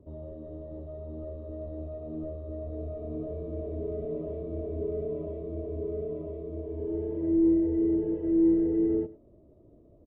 evolving drone pad
Infinitely evolving drone made with Ableton and a combination of freeware synths. Sounds a bit like throat singing. Pitch changes are synced to 20bpm. No audio processing has been done other than cross fading.
ambient, haunting, synth, drone, pad, space, soundscape, evolving